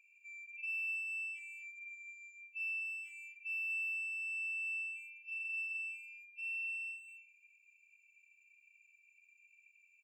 Hearing Aid type feedback generated by a small Radio Shack amp & speaker and a cheap mic.
Recorded for use in the play "House of Blue Leaves" by John Guare.